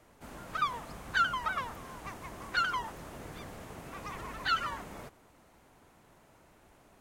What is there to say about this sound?
KD4584QX
XY recording ( Aaton Cantar X, Neumann 191 ) of 2 types of Seagulls. The Larus argentatus & Larus fuscus graellsii.
this is the second, a bit more defined.
ameland, seagulls